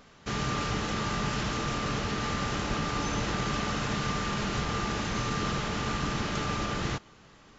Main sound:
fan